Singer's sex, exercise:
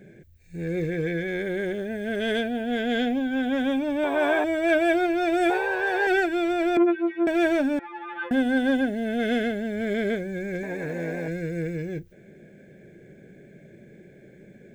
male, scales